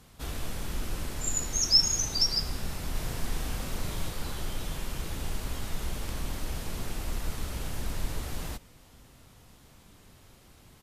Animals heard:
Brown Creeper, Veery